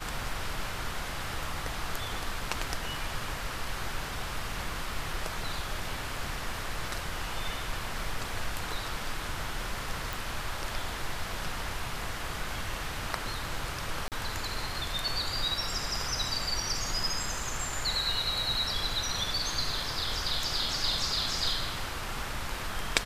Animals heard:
Ovenbird, Winter Wren, Wood Thrush